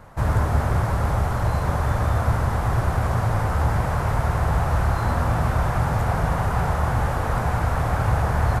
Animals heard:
Black-capped Chickadee